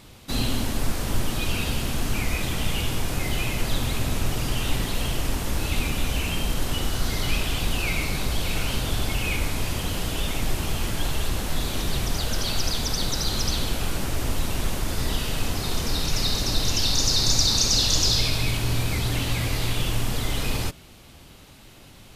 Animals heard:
American Robin, Eastern Wood pewee, Ovenbird, Red-eyed Vireo